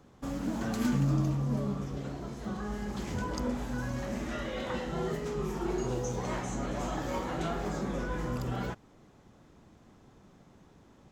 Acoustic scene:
crowded indoor